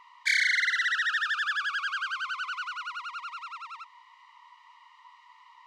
Simple FX sounds created with an oscillator modulated by an envelope and an LFO that can go up to audio rates.
In this sound the LFO starts quite rapid, but still not really audio rate.
Created in Reason in March 2014